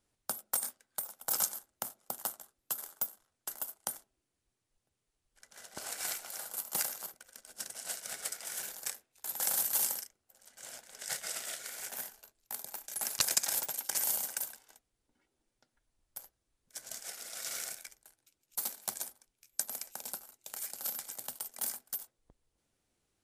U.S. Coins sliding across metal and into metal pan full of coins. I recorded it to recreate a parking meter coin drop. Many variations in the audio file. Recorded on a H4N with an EV-635 mic.